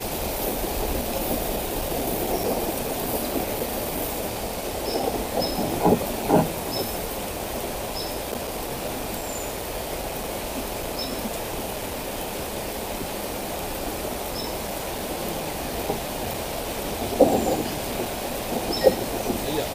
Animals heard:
Cinnamon-chested Bee-eater